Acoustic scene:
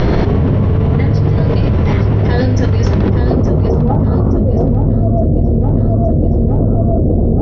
bus